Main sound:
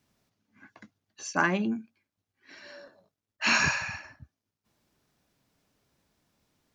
sigh